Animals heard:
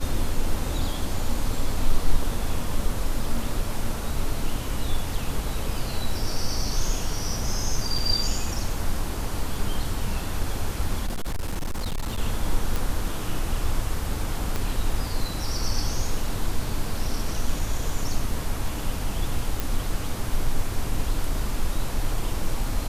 Black-throated Blue Warbler, Black-throated Green Warbler, Blackburnian Warbler, Blue-headed Vireo, Northern Parula